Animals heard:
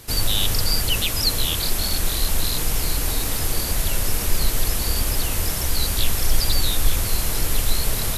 Eurasian Skylark